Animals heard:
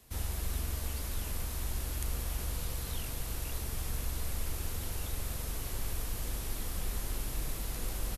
Eurasian Skylark